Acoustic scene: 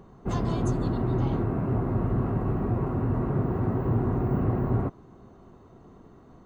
car